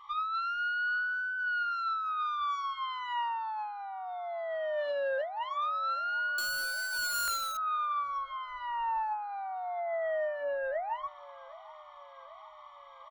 Police Car Siren USA
The dreaded sound of a police car before you get pulled over. Recorded on an iPad using an Audio Technica boom mic.
Getting-pulled-over, Police-pull-Over, Police-Car, Police-Siren